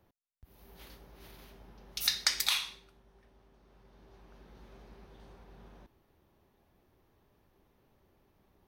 Can open
Cracking open a can
beer, beverage, bottle, can, coca, coke, cola, drink, fizz, open, opening, soda